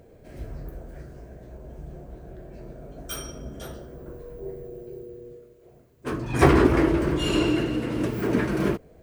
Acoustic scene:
elevator